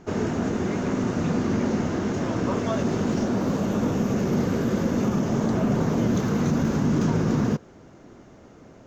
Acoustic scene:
subway